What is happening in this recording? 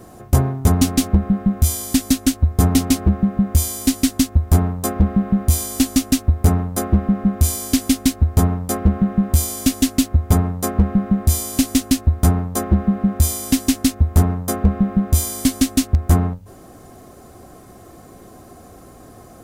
Old plastic synth Arpeggion. Bontemp Master
master, synth, tempi, bon